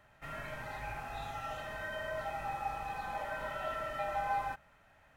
Two police cars and the firebrigade arrive somewhere close to my house. Something must have happened but I haven't found out what. After a while an ambulance and another police car are heading for more trouble somewhere else. Birds (sparrows, a blackbird and a crow) keep singing and children keep playing. Recorded with an Edirol cs-15 mic plugged into an Edirol R09 in the afternoon of the thirteenth of June 2007 in Amsterdam (the Netherlands)
ambulance, field-recording, human, noise, police-car, street, street-noise